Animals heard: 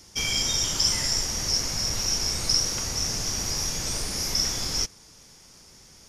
Hauxwell's Thrush, Piratic Flycatcher, Thrush-like Wren